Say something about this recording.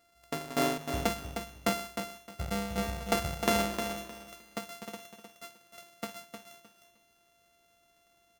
palo alto
165-82,5 bpm
fl studio and addictive drums vsti
beat, downtempo, jazz, jazzbeat, loop, nu